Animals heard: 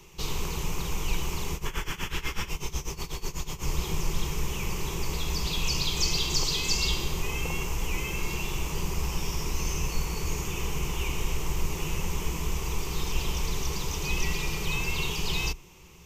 Black-throated Green Warbler, Ovenbird, Red-breasted Nuthatch, Wood Thrush